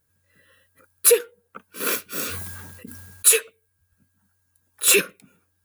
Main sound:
sneeze